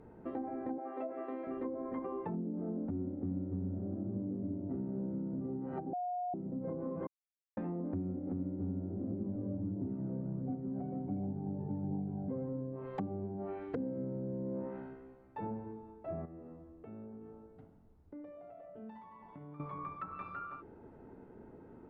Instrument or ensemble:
solo piano